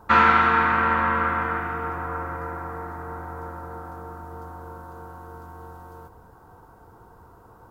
Chinese Cymbal 46 2
A natural sound of Chinese Cymbal.